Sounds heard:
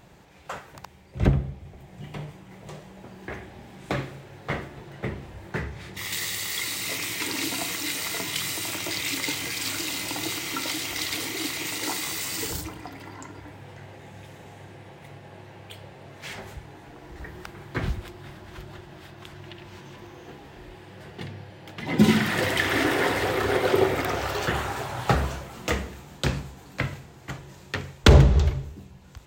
door open close, footsteps, running water, toilet flushing